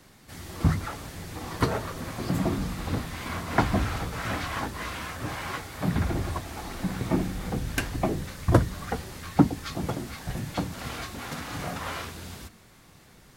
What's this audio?
Sailing Boat Maintenance
Recording inside the cabin of a Southerly sail boat with maintenance being carried out the roof.
boat, creaking, falls, foot, maintenance, polishing, sawing, whistling, wind